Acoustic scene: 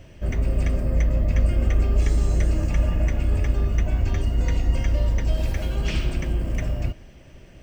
car